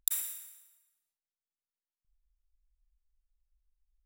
handdrawn IRexperiment2
hand-drawn, response, sample, impulse